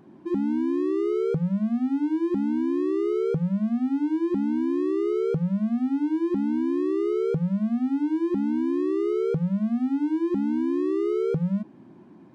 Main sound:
alarm